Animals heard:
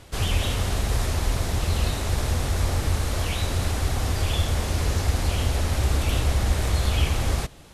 Red-eyed Vireo